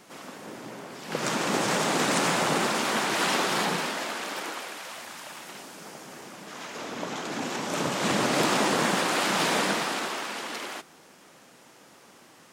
water baltic sea waves heavy frequent close perspective mono
This sound effect was recorded with high quality sound equipment and comes from a sound library called Baltic Sea which is pack of 56 high quality audio files with a total length of 153 minutes. In this library you'll find various ambients recorded on the shores of the Baltic Sea.
baltic, atmosphere, waves, heavy, splashes, whoosh, sea, noise, watery, ambient, wave, atmo, location, swell, water, ambience, splash, soundscape